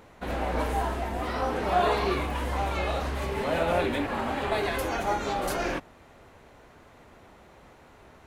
Parents waiting their kids in the door of the school, talking in Spanish and walking. Kids, children talking and laughing.
20120326